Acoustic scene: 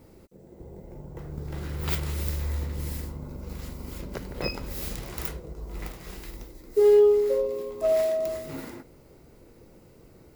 elevator